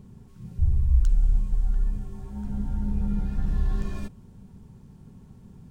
strange worlds 02 16 bit 48000khz
3 samples blended together.very spacey sound.
ambient, space, wierd